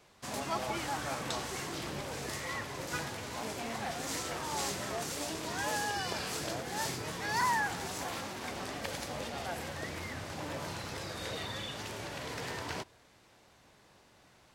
crowd ext park light Verdun, Montreal, Canada
Canada, crowd, ext, light, Montreal, park